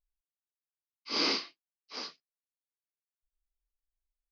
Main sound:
sniff